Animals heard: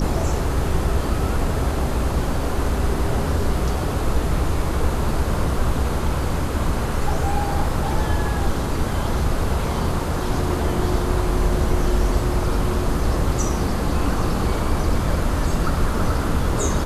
Rufous-capped Warbler